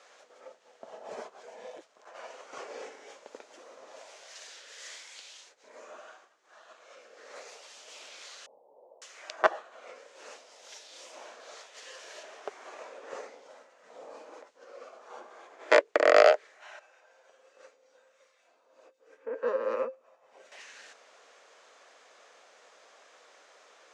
texture plastic
sound texture- plastic. created by slowly pressing & moving my fingers on an old Nagra III case.
MJ KM-319-> TC SK48.
movement, plastic, slow-movement, texture